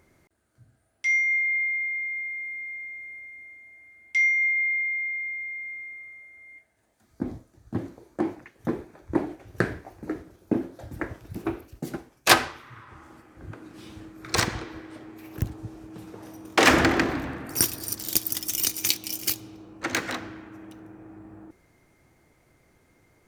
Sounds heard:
door open close, footsteps, keychain, phone ringing